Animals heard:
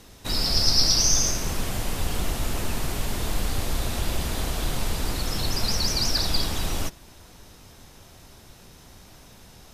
Black-throated Blue Warbler, Yellow-rumped Warbler